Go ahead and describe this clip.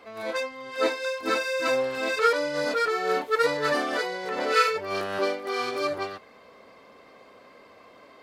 A hilarious song played on accordion. Indoor recording. Recorded with Zoom H2.
accordion, folk, squeezebox